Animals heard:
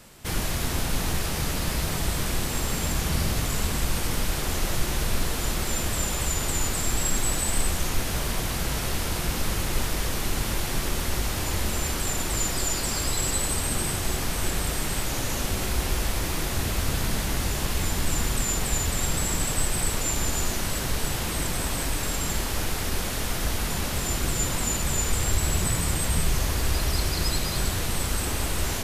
Golden-crowned Kinglet, Yellow-rumped Warbler